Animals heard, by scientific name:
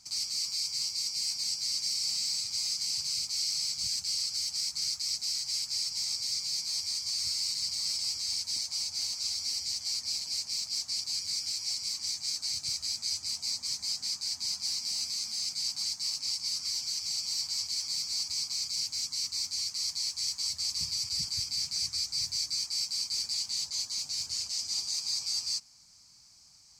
Cicada orni